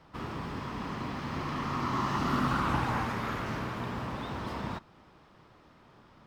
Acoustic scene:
street